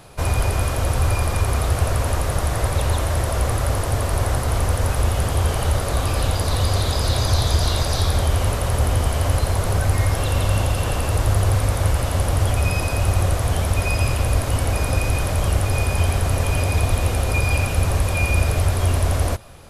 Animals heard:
Blue Jay, Ovenbird, Red-winged Blackbird